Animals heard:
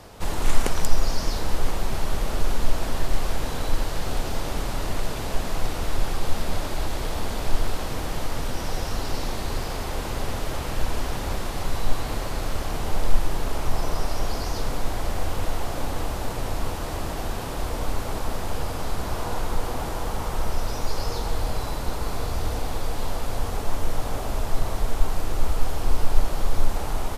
Black-throated Blue Warbler, Chestnut-sided Warbler